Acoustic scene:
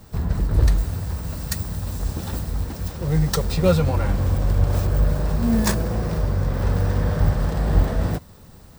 car